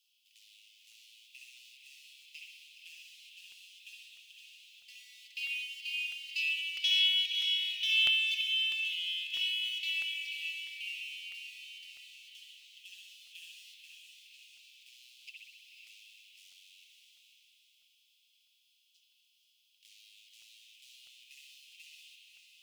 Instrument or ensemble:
electric guitar